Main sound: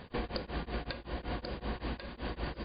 valve